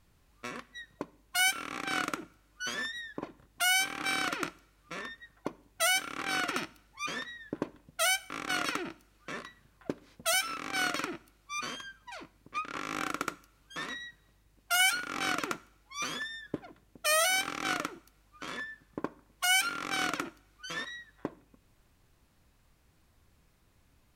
Creaking Rocking chair 2
The sound of a very creaky rocking chair
creak, creaky, creaky-rocking-chair, rocking-chair, squeak, squeaking